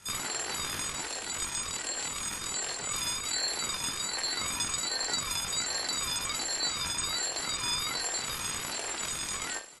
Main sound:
alarm